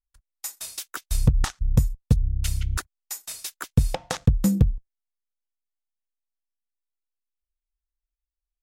RnB beat
Just a basic beat for any music :D
bass, beat, logic, pro, snare